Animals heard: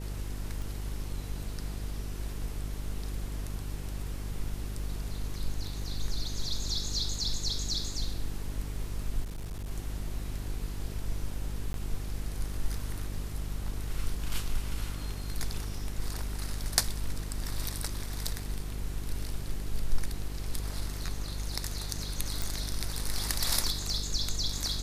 Black-throated Blue Warbler, Black-throated Green Warbler, Ovenbird